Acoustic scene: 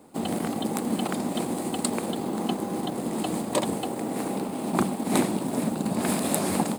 car